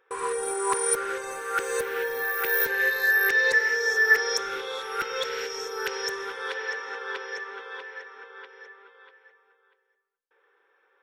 Short intro / sample made in Ableton..